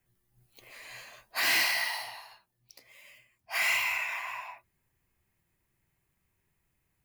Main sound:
sigh